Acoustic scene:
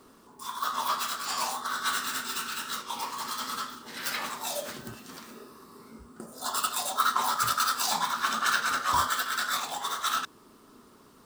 restroom